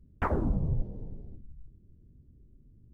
short-glitch
Short glitch from a music render.